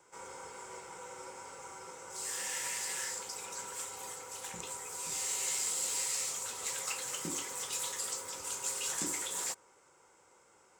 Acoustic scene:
restroom